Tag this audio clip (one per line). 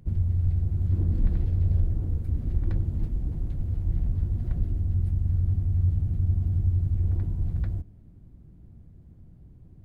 binaural
fasttrain
ice
train